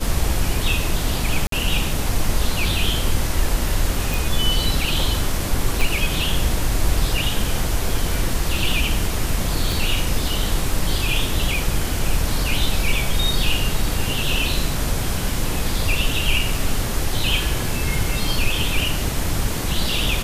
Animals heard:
Hermit Thrush, Red-eyed Vireo